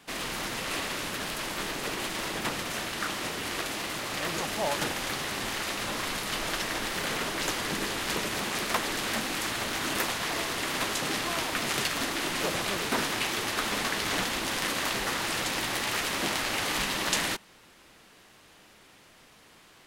Hail storm. Recorded in Belgrade 20/6 - 2016.
Hail big as tennis balls was falling down from the sky, and made damage on cars parked on the street.
Recorded with a Zoom H1 and edited with Audacity and Reaper.